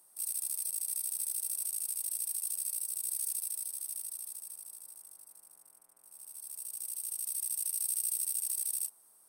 cicada glisson synthesis
A cicada's stridulation was modeled digitally using a form of granular synthesis known as glisson synthesis.
synthesis, cicada, granular, glisson, glisson-synthesis, bioacoustics, pulsar-synthesis